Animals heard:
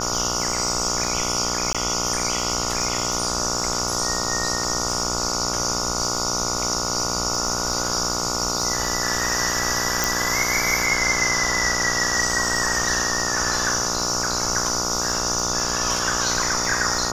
Buff-breasted Wren, Cinereous Tinamou, Mealy Parrot, Pale-vented Pigeon, Rufous-fronted Antthrush, Thrush-like Wren